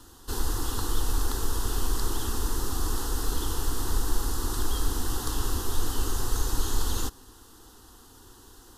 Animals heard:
Black-and-white Warbler, Ovenbird, Red-eyed Vireo